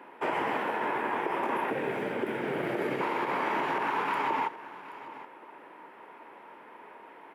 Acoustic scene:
street